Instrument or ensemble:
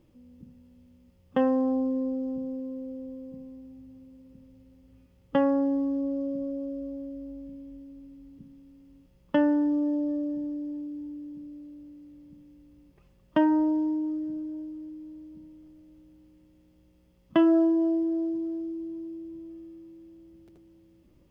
electric guitar